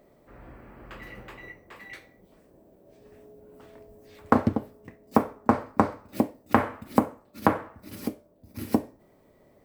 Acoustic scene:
kitchen